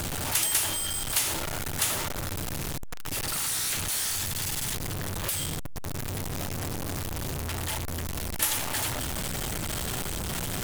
Typewriter Typing
Typing on a Smith Corona Typewriter.
Typewriter, Typing, Typewriter-typing